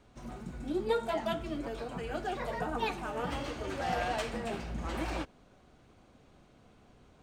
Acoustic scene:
crowded indoor